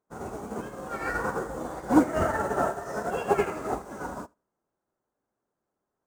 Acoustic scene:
park